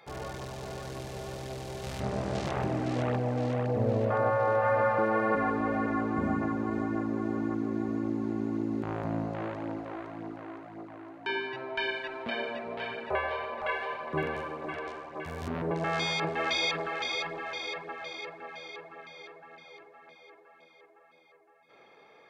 Yamaha PSS-370 with Effects - 08
Recordings of a Yamaha PSS-370 keyboard with built-in FM-synthesizer
FM-synthesizer, Keyboard, PSS-370, Yamaha